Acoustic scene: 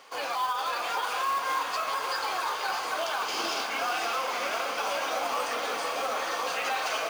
restaurant